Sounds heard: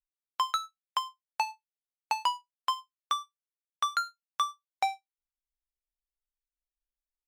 ringtone, telephone, alarm